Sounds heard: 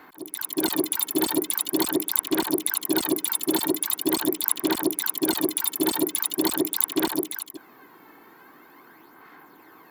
mechanisms